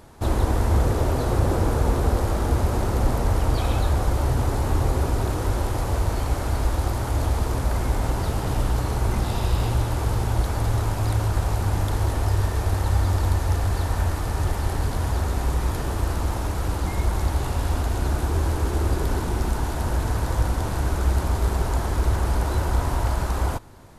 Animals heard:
American Goldfinch, Common Grackle